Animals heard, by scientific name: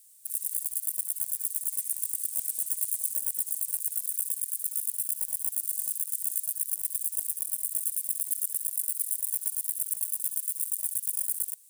Stenobothrus lineatus